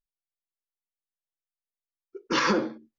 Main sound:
cough